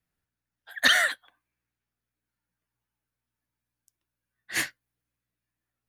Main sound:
sneeze